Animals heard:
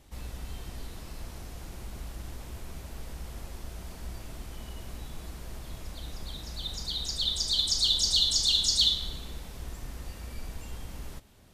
Black-throated Blue Warbler, Black-throated Green Warbler, Hermit Thrush, Ovenbird